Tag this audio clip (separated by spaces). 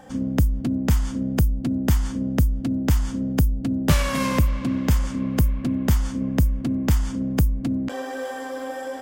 Hit LeAd techno Kick bounce Reason house music Punch pan